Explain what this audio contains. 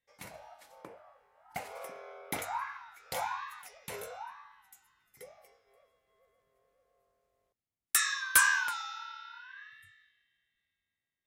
Two Man Saw - Manipulations 1
1.5 meter long crosscut two-man saw with wooden handles being bent, scratched or dropped using various tail alterations and manipulations. Occasional disturbance in the left channel due to unexpected recording equipment issues.